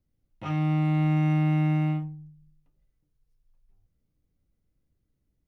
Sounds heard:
bowed string instrument, musical instrument, music